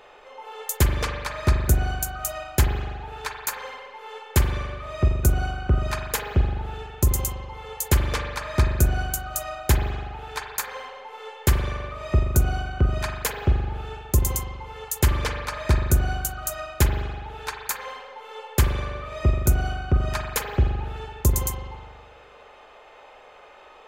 After this I'm going to be making different kinds of music, learning about sampling and making soulful music along with this. Like always this is made in Fl studio. Drum kits: DoubleBeats Hard Trap kit part two and Creativity Drum Kit. VST - Gladiator, Nexus, Direct Wave. 9/24/14 4:51am
cool, disc, drum, unearthly, evil, Trap, dark, bizarre, loops, New, compact, struck, kits, dreamlike, Cluster, Hip-hop, Orchestral, design, Suspense, 2014, group, music, dream, free, edit, vst, telephone